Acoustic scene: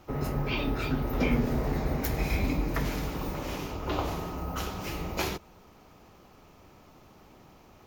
elevator